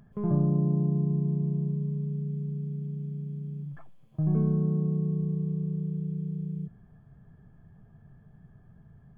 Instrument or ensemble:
electric guitar